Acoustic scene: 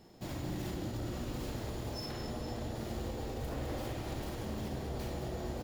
elevator